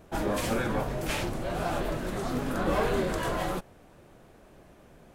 Marrakesh Street Ambience
Street ambience in Marrakesh
general-noise, morocco, ambiance, marrakesh, ambient, city, ambience, field-recording, marrakech, soundscape